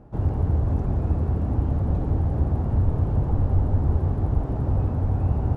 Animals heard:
Tufted Titmouse